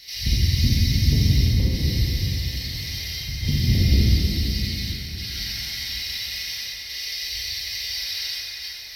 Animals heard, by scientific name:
Psaltoda harrisii